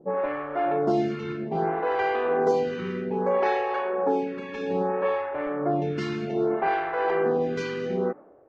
confused piano
A short sad and haunting piano phrase sequenced on a Korg Triton. Heavy reverb was placed on the piano.